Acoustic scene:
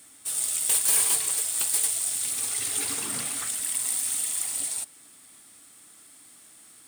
kitchen